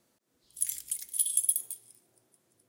Keys Handling 1
The enjoyable and satisfying clinking symphony of handling keys on a ring
scrape, soundeffects, jingling, foley, sfx, keyfumble, drop, clink, keylock, key